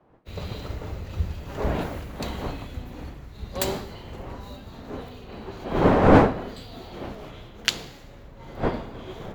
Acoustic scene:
subway station